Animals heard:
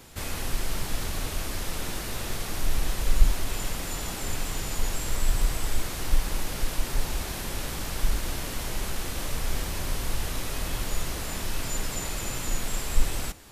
Golden-crowned Kinglet, Mountain Chickadee, Red-breasted Nuthatch